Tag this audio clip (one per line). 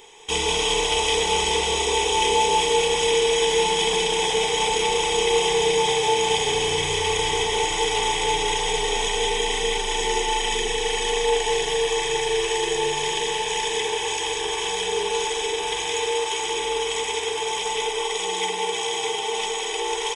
sound-effects
grinder